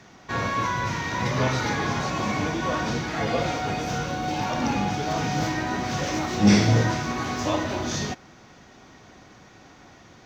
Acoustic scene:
crowded indoor